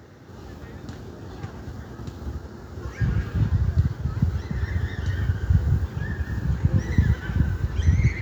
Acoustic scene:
residential area